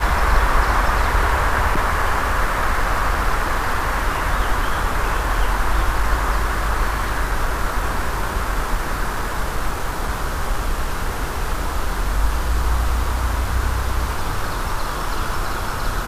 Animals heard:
Ovenbird, Scarlet Tanager